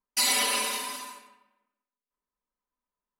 Magic Burst4
Made in Audacity using wind coming out of a metal tube, adding delay, and reverb.
magic, spell, fantasy, sparkle